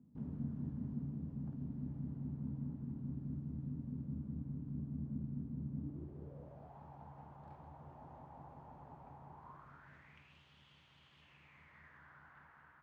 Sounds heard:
engine starting, accelerating and revving and vroom, motor vehicle (road), vehicle, engine